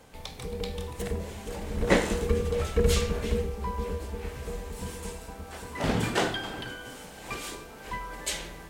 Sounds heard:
keyboard typing, phone ringing, window open close